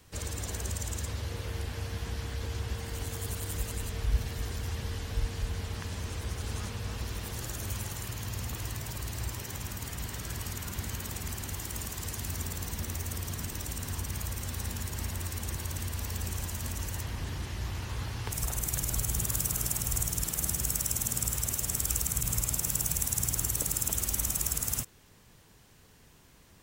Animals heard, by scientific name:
Omocestus viridulus